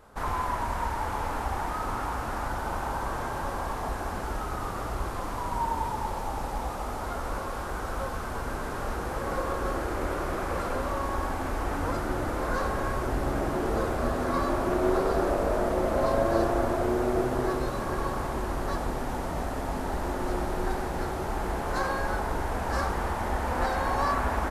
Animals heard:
Canada Goose